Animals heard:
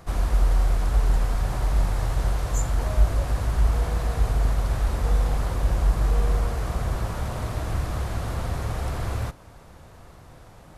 Mourning Dove, unidentified bird